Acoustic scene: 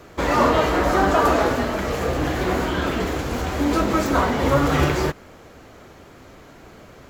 crowded indoor